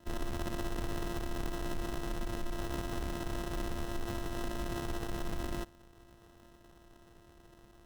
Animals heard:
Hawaii Amakihi